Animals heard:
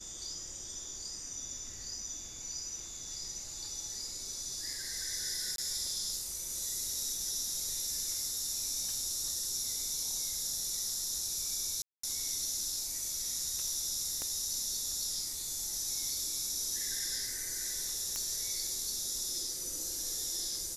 Long-billed Woodcreeper, Solitary Black Cacique, Spot-winged Antshrike